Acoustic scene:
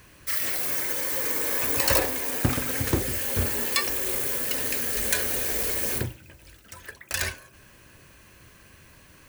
kitchen